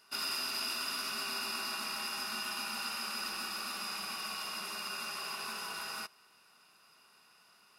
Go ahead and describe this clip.
Bench grinder start and stop 01
Electrical bench grinder being started and stopped immediately. Raw sound without further processing. Recorded with Tascam recorder DR-22WL + tripod.
In case you use any of my sounds, I will be happy to be informed, although it is not necessary. Recording on request of similar sounds with different technical attitude, procedure or format is possible.
bench, button, construction, factory, grinder, industrial, machine, machinery, mechanical, metal, noise, scrape, steel, tools, whir, work